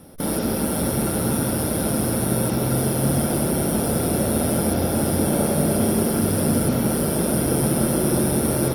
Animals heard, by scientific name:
Neoconocephalus triops